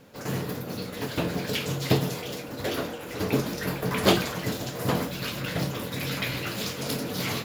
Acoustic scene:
restroom